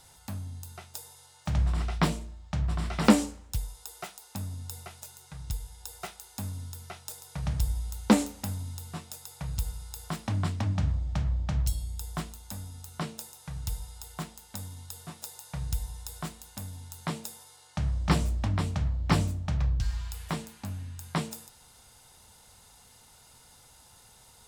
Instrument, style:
drum kit, latin